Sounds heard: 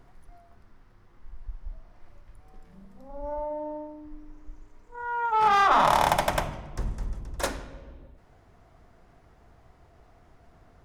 keys jangling, domestic sounds and home sounds